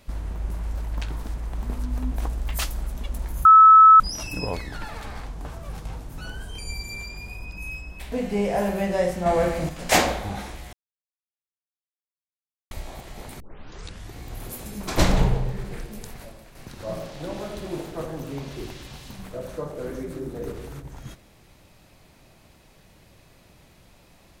Walking into my apartment building Sunday afternoon while everyone waits for the elevator
apartment-building, buzzer, door-close, entrance, field-recording, footsteps, lock-and-key